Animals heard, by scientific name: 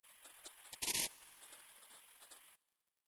Magicicada neotredecim